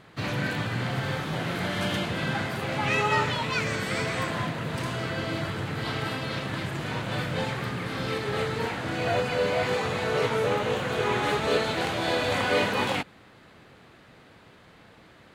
20060922.puerta.triana
street noise as I passed a lively terrace at Puerta de Triana, Seville (around 8 PM). Includes an accordion, voices, traffic, etcetera / grabado en Puerta Triana, Sevilla
accordion, ambiance, city, field-recording, musical-instruments, streetnoise, summer